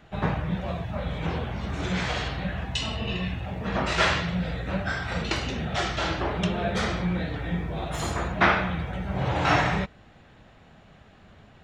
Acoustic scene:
restaurant